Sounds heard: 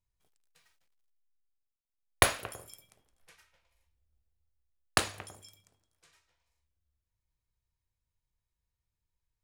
shatter, glass